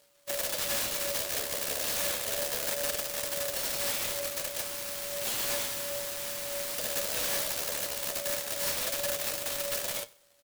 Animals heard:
American Robin, Black-throated Blue Warbler, Red-eyed Vireo